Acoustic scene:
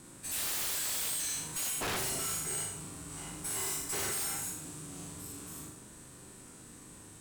kitchen